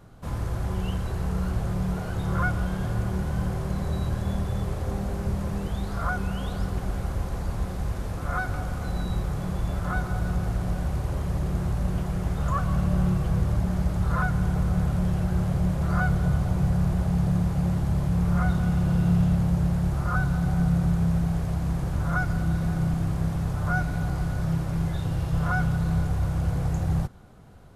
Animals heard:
Black-capped Chickadee, Canada Goose, Northern Cardinal, Red-winged Blackbird, Wood Duck